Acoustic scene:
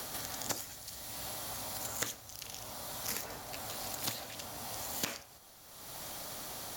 kitchen